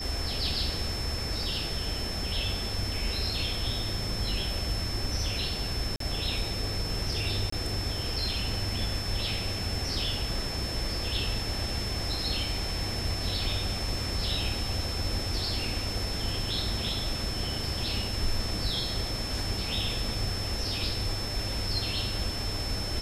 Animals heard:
Red-eyed Vireo, Scarlet Tanager